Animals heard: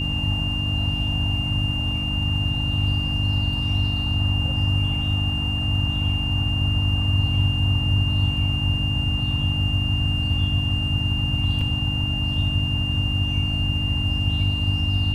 Common Yellowthroat, Red-eyed Vireo